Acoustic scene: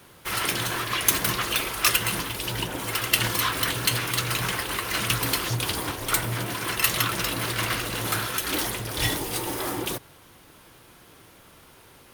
kitchen